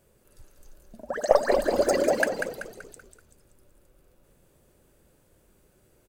Bubbles Gentle With Fizz
Short Bubble sequence with gentle fizz aftermath